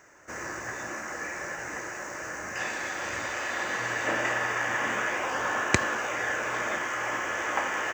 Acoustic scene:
subway